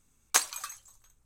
Bottle Smash FF171
1 high pitch, quick bottle smash, hammer, liquid, bright sound
bottle-smash, liquid-filled